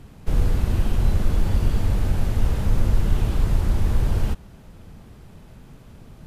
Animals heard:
Red-eyed Vireo